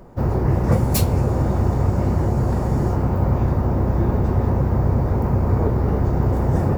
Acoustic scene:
bus